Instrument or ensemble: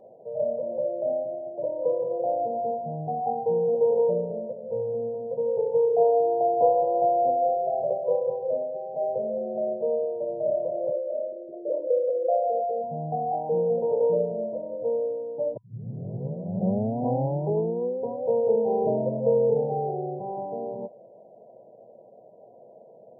solo piano